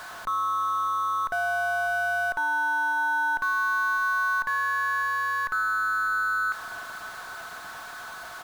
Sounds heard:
telephone, alarm